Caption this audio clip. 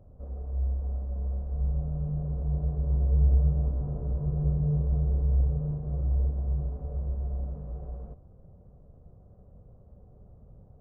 Horror scary ghost low-mid
drone, horror, Mood, soundscape, tone